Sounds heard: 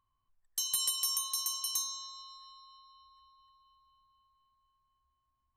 bell